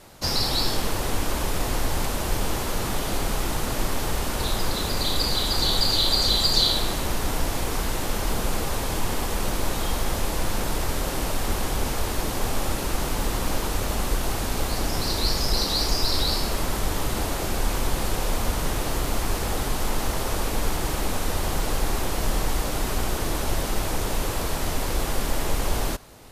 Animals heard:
Common Yellowthroat, Ovenbird